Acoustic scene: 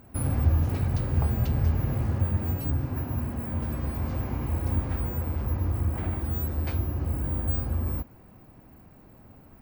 bus